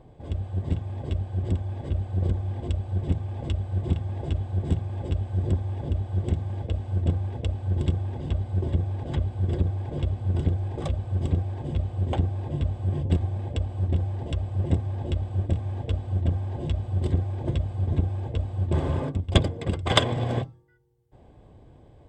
Contact mic on a printer. Printing a test page.